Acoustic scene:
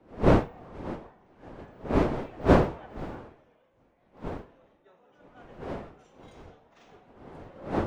cafe